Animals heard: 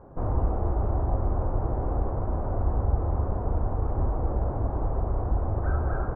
American Crow